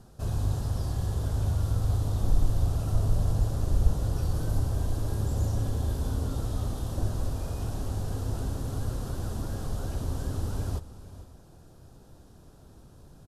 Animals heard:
unidentified bird